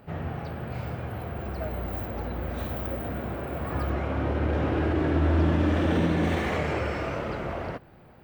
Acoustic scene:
street